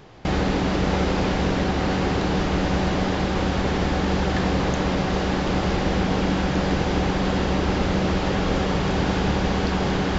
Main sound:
pump